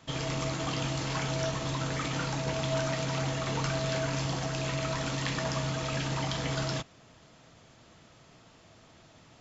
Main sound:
pump